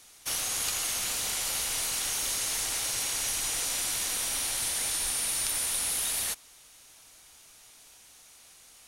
potatoes frying in pan
potato slices frying in pan with minimal oil over gas range.
binaural condenser mic with minidisc used for sound harvest.
frying, pop